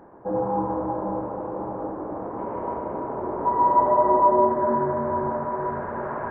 SRS Horror Tonal Ambient Ghosts
A rusted gate from Goa, India thrown into a sampler and processed in Ableton Live.
Ambient, Horror, Paranormal, Thriller